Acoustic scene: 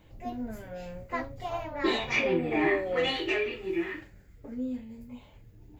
elevator